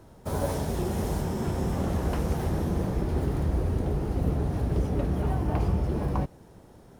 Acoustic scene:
subway station